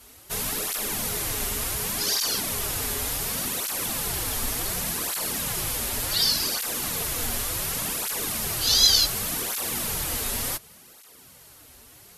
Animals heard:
Hawaii Amakihi